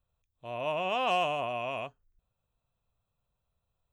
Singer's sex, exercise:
male, arpeggios